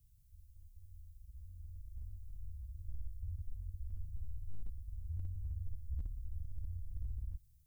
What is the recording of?
A creepy ambiance I made in Audacity.
horror, ambiance, creepy, scary, spooky